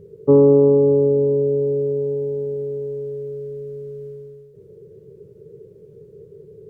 C S P-Bass pick C#3
One in a collection of notes from my old Fender P-Bass. These are played with a pick, the strings are old, the bass is all funny and there is some buzzing and whatever else including the fact that I tried to re-wire it and while it works somehow the volume and tone knobs don't. Anyway this is a crappy Fender P-Bass of unknown origins through an equally crappy MP105 pre-amp directly into an Apogee Duet. Recorded and edited with Reason. The filename will tell you what note each one is.
pick, multi-sample, bass, fender, old, notes, precision